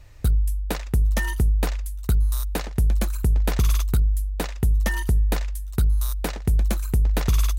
Glitch Drumloop
Short drumloop with a glitchy feel in it.